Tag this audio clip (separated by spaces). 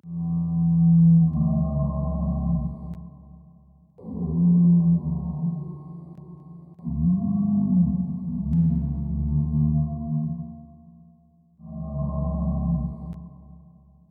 bigfoot effect nature sasquatch sound yeti